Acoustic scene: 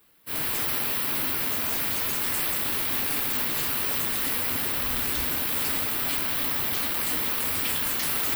restroom